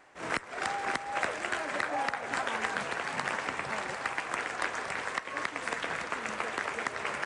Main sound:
clapping